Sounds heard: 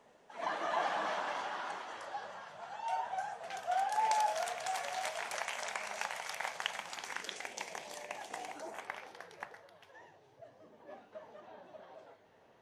laughter, human voice